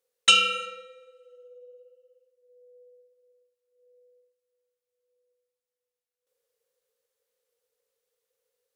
hi tube
Field-recorded sounds of metals doors and other metallic objects struck, some are heavily processed.
bangs, doors, hits